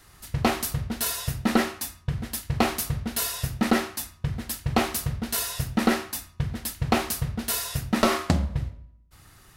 A drum beat with syncopated hihat pattern. Compressed.